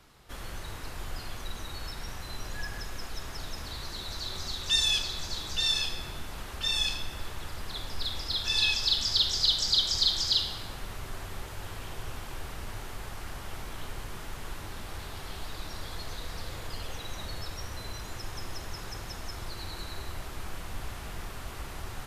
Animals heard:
Blue Jay, Ovenbird, Winter Wren